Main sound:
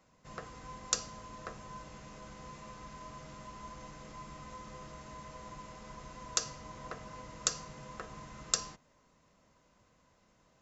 valve